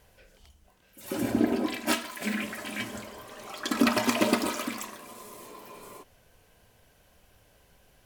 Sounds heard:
toilet flush, domestic sounds and home sounds